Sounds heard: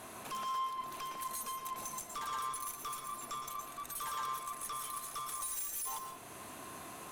keychain, phone ringing